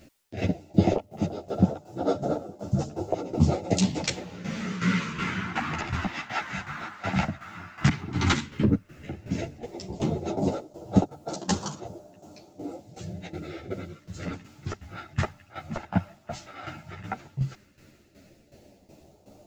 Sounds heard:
door open close, footsteps, window open close